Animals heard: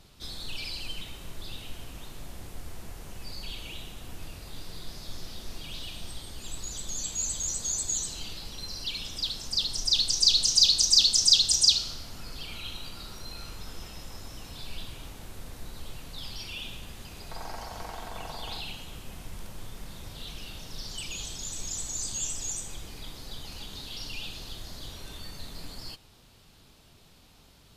American Crow, Black-and-white Warbler, Blackpoll Warbler, Hairy Woodpecker, Ovenbird, Red-eyed Vireo, Tennessee Warbler, Winter Wren, Wood Thrush, Yellow Warbler